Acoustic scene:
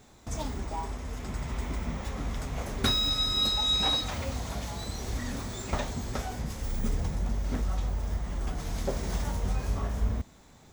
bus